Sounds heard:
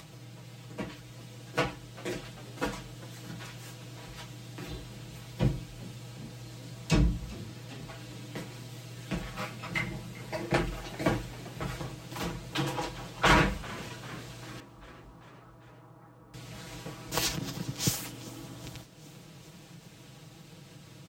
footsteps, wardrobe drawer open close, window open close